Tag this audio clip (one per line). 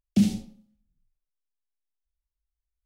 kit
fat
realistic
god
drum
snare